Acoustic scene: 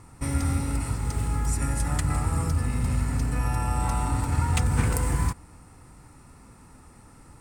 car